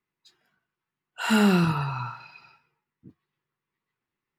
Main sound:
sigh